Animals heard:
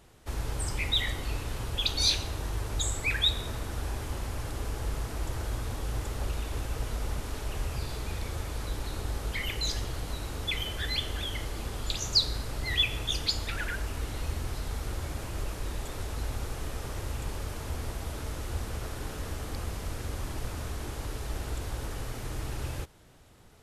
Gray Catbird